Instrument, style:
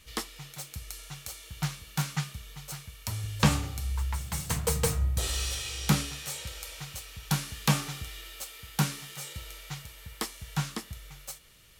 drum kit, neworleans